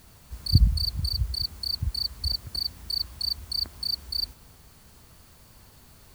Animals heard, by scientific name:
Gryllus campestris